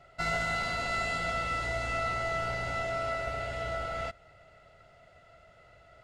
Warsawa vintage Car (1955) pass by with siren CsG
field-recording, vintage, warsawa, passby, traffic, police, siren